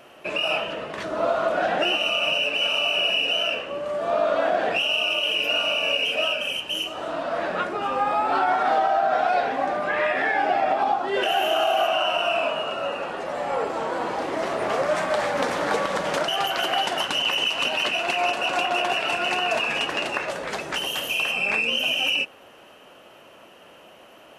A recording made during the Tennjin festival in Osaka Japan. Men carrying a large heavy cart during a procession.